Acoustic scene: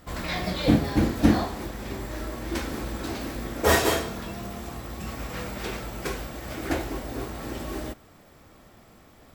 cafe